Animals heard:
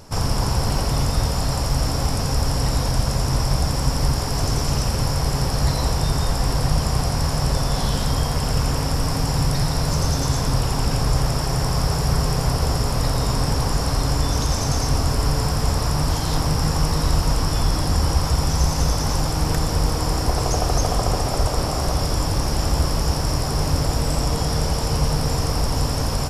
Black-capped Chickadee, Pileated Woodpecker